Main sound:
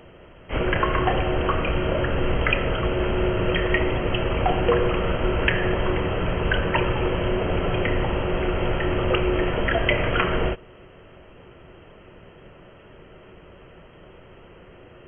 pump